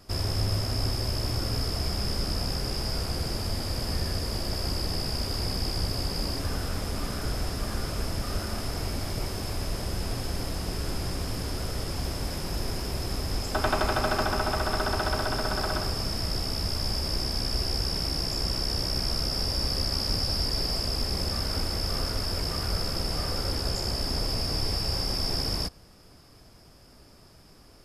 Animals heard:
unidentified bird